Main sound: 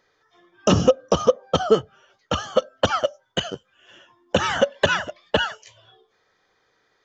cough